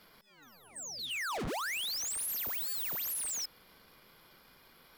Radio scan
Ideal for making house music
Created with audacity and a bunch of plugins
acid, fx, house, ping, quality